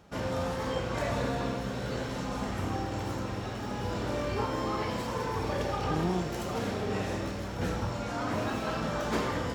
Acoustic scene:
cafe